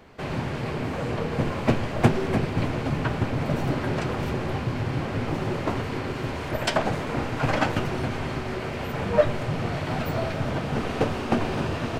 Interior Steam Train Between Carriages
Recorded inside a slow moving steam passenger train. Recorded on a Zoom 4.
steam-train, railway, train, rail